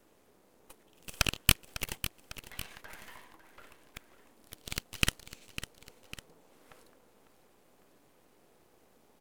I recorded sound of a bark tree.
forest, tree, bark